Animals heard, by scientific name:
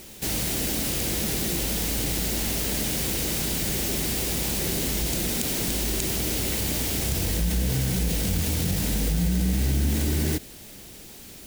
Chorthippus brunneus